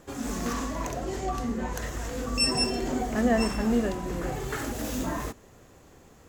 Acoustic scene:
crowded indoor